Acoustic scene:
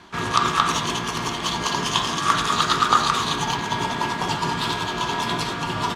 restroom